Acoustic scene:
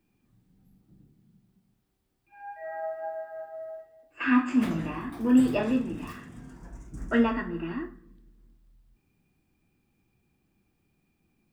elevator